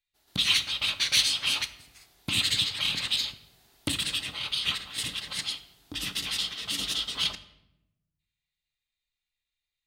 sharpie writing on a paper